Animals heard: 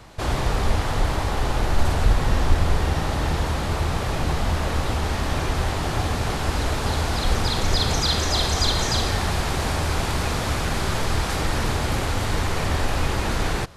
Ovenbird